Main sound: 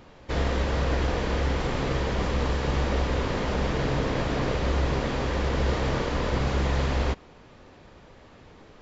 fan